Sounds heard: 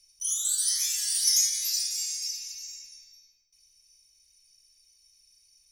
chime, bell